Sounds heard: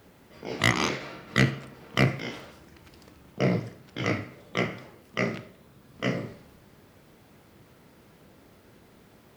livestock and farm animals and working animals, animal